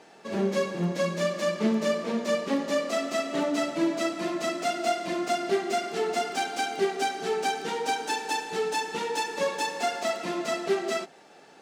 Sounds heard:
musical instrument, music